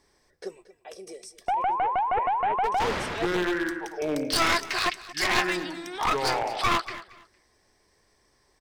pissed off gamer
Gamer plays really old game.
Tones (chirps) generated with Audacity. Voice and explosion recorded with CA desktop mic.
TRANSCRIPT:
GAMER: Oh, come on (pressing keys)
GAME: (various shooting noises)
GAMER: I can do this, I can do this! Yes! I can
GAME: (explosion)
GAMER: do this! I ca--
GAME: GAME OVER.
GAMER: Oh god damn it, you motherf--ker!
GAME: YOU SUCK.
wait, how can old retro video games have voice acting?
anger, angry, explicit, funny, game, gamer, lets-play, mad, male, old, pissed-off, pissed-off-gamer, play, playing, rage, retro, silly, stupid, swear, swearing, swears, voice, yell, yelling